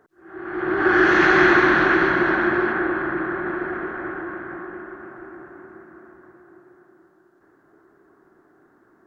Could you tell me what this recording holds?
Perfect sound to give someone the chills! Created with AudaCity